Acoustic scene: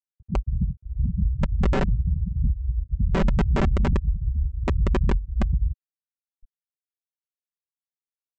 residential area